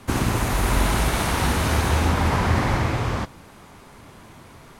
Traffic noise at main street in Berlin
Afternoon recording at a main street in Berlin.
My position was near a traffic light. So you can hear the stop and go.
90° angle to the street.
Recorder: Tascam DR-100 MkII
Location: Berlin, Charlottenburg, Main Street
Time: 05.06.2014 ~16:00
Weather: good weather
Mic: internal unidirectional
traffic, berlin, city, urban, light, cars, street, afternoon, noise, people, main, charlottenburg